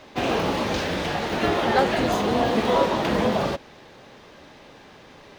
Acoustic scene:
subway station